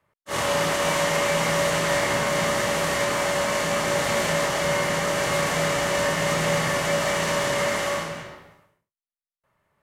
Machine Noise
Big heating machine in a high concrete room. Recorded in stereo with Rode NT4 with Zoom H4.
fan, pressure, grainy, machine, wind, noise, blowing, depressure, grain, concrete, heating, pipes, white-noise